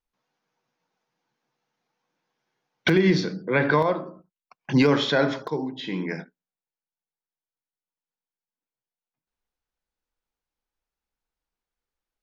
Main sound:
cough